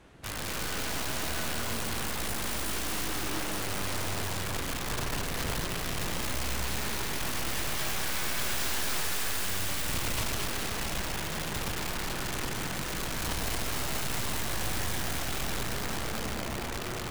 street-BCN
The streets of Barcelona. sounds of cars, scooters and people talking.
barcelona, street, field-recording